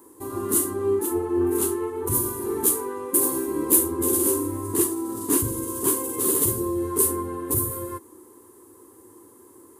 August 10th 2014, Santa Marta de Portuzelo (Meadela), Portugal